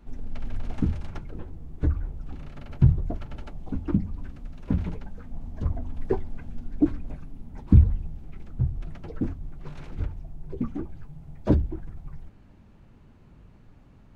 Moored sailboat interior in strong breeze
Recorded inside my moored sailboat on a windy morning. Straining ropes, choppy waves, complaining boat and wind in the rigging. Recorded with a Sony PCM-M10.